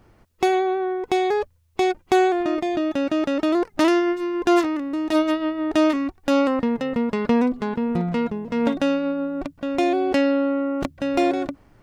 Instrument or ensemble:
acoustic guitar